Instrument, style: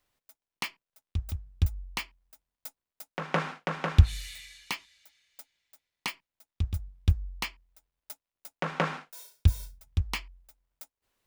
drum kit, rock